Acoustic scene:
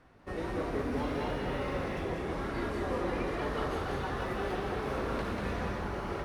crowded indoor